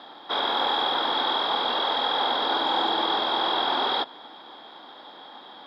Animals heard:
Cedar Waxwing